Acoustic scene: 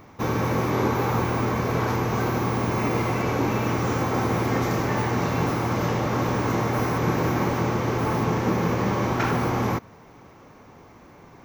cafe